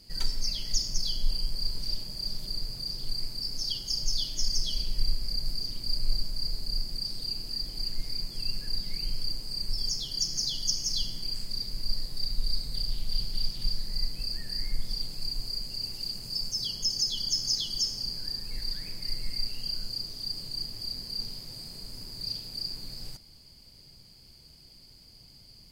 Singing Birds 1 (Kouri Forest - Salonika) 22.05.12 18:10
Afternoon songs from little birds in the forest of Kouri near Asvestochori village Thessaloniki, Greece.
Bad time, the noise of a passing car. I use Adobe Audition CS 5.5 for better results. Recording Device: ZOOM Handy Recorder H2.
Kouri, Rellax, Environment, Forest, Birds, Vehical